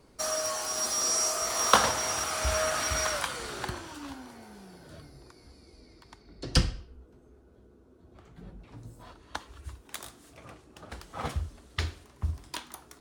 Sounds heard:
door open close, footsteps, vacuum cleaner